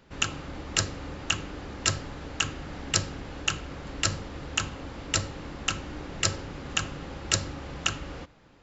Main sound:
valve